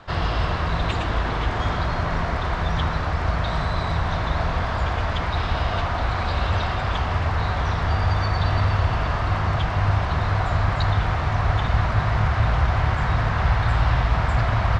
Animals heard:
Common Grackle, Red-winged Blackbird, Song Sparrow, Tufted Titmouse